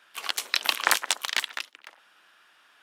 Sound of small rocks hitting the ground. This is a mono one-shot.